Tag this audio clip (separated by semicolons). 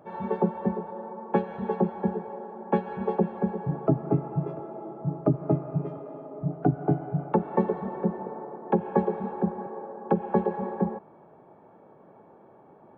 ambience; atmospheric; calm; chillout; chillwave; distance; electronica; euphoric; far; melodic; pad; polyphonic; soft; spacey; warm